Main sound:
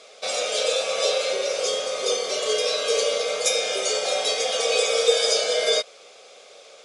cow moo